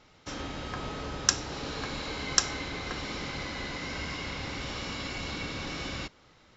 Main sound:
valve